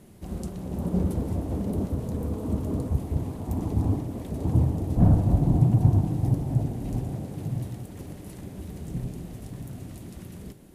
Long Rumbling Thunder
A thunderstorm with some soft rain and a lengthy rumbling thunder about half-way through- the type of thunder that will rattle everything in your house.
If you feel like saying "thanks" by sending a few dollars my way you can definitely do that!
ambiance, ambience, ambient, atmosphere, authentic, field-recording, h4n, lightning, long-thunder, nature, rain, rainstorm, rolling-thunder, rumble, soft-rain, storm, strike, thunder, thunder-storm, thunderstorm, weather, wind